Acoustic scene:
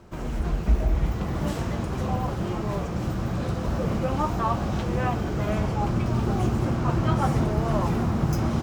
subway